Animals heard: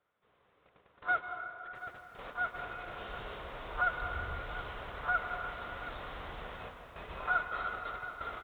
Canada Goose, Red-bellied Woodpecker, Red-winged Blackbird